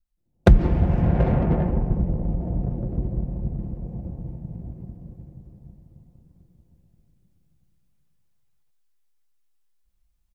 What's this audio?
huge explosion in distance
Made in ableton live. Layered together out of various explosions sounds and a kick drum. One sound layer ran through a guitar amp for distortion. Low-fi-ish.
dynamite, firearm, grenade, detonation, explosion, explode, war, military, battle, explosive, bomb